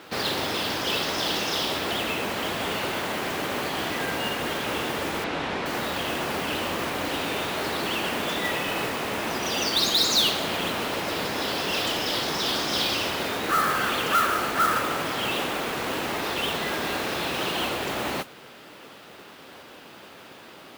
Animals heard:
American Crow, Chestnut-sided Warbler, Ovenbird, Red-eyed Vireo, Wood Thrush